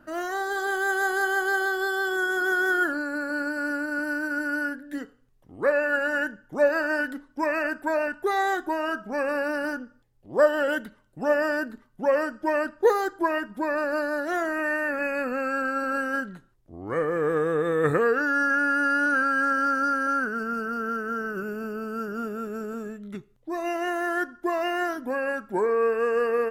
Deadman laying down some operatic phrases about obscure people from decades ago.
deadman, male, opera, vocal, voice